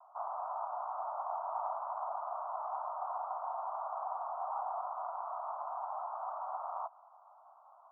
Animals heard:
Tufted Titmouse